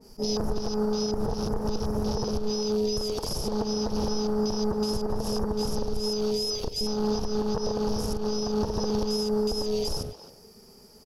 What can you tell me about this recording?
Modulated sinewave in the background with three sustained buzz sounds and random static/whitenoise.